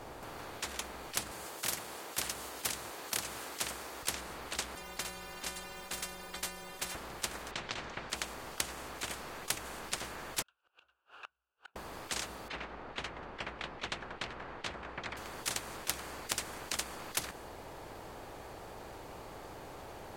Running on wooden platform near the seaside version 3
Sound of a person running on a wooden platform. Ambient sounds which also can be heard are the ocean and crickets in the background.
Recorded on the Zoom F4 and Rode M5's
running, footsteps, walking